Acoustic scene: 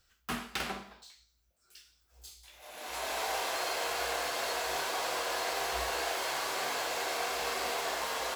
restroom